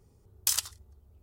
analog camera shutter
The sound of a Canon AE-1 releasing it's shutter
Recorded on Zoom H6 with Sennheiser 416 P48
release, shutter, mechanic, camera, analog, film, snap, analogcamera, photo, whine, charging, photography, charge, old, digital, mechanism, latch, servo, camerashutter, flash, remix, canon